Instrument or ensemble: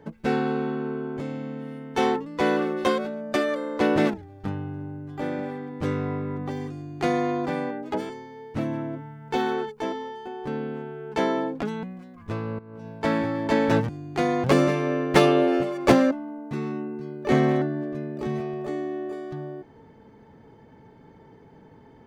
acoustic guitar